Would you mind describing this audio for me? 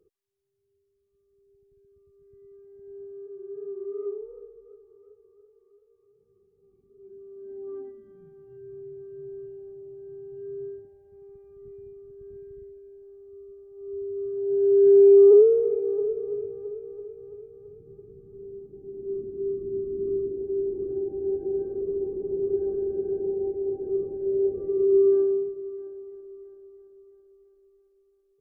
signal sound for a dark soundscape
tonal, synth, dark